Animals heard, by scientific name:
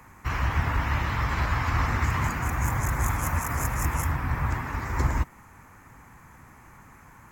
Pseudochorthippus parallelus